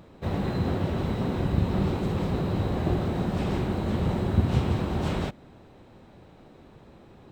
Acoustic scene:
subway station